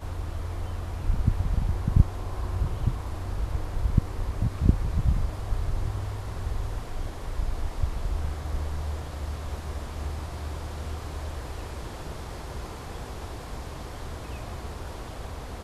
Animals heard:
Baltimore Oriole